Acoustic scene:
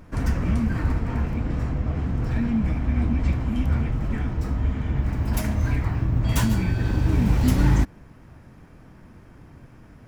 bus